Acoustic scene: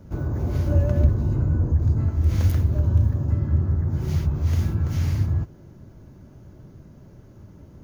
car